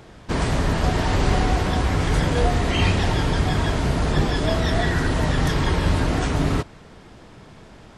One of my neighbours leaving home on his moped on a rainy day.
city, engine, field-recording, human, noise, street, street-noise, traffic